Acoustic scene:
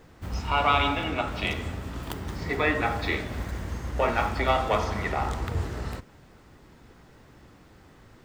residential area